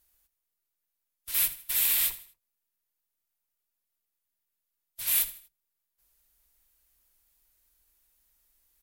Stereo Recording of an Aerosol Can
Air, Paint, Paint-Can